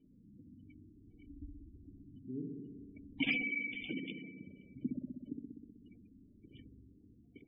Jumping over metal fence
Jumping over a metal fence with footstep sounds